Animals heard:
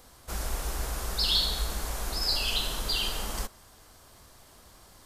Red-eyed Vireo